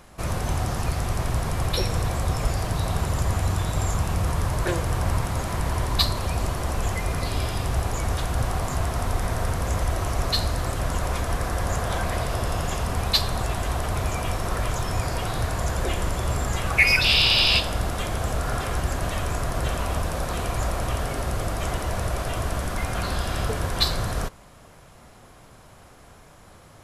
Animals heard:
Red-winged Blackbird